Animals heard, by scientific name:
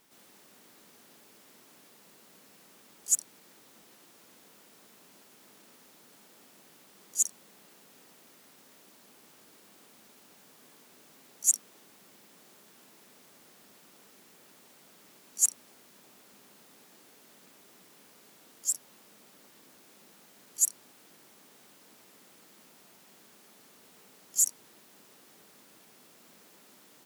Psorodonotus macedonicus